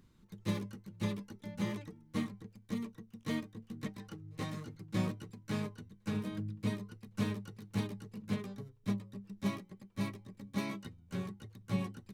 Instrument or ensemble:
acoustic guitar